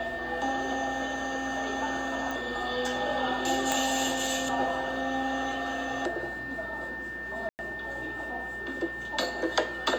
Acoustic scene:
cafe